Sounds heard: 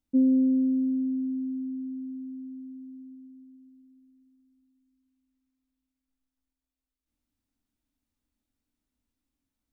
piano, keyboard (musical), musical instrument, music